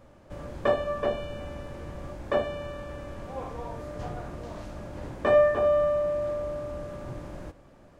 081011 03 tuning piano background noise
piano tuner is working, closer recording than previous attempt, in front of Yamaha grand piano